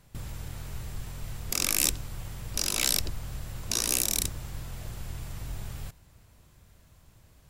music box wind up craches